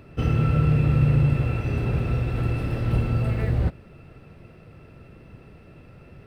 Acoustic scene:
subway